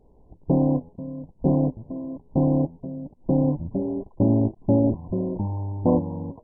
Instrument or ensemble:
acoustic guitar